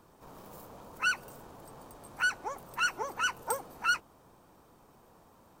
dogs barking
Walking my dogs in a big field with dogs from the area barking.
bark, barking, dogs, field, field-recording, outside, walk